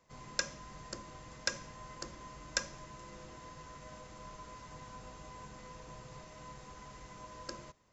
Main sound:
valve